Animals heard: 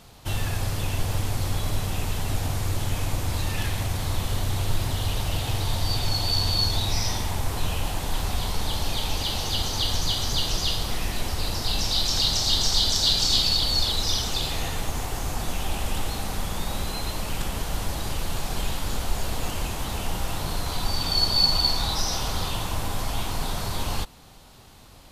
Black-and-white Warbler, Black-throated Green Warbler, Blue Jay, Eastern Wood pewee, Ovenbird, Red-eyed Vireo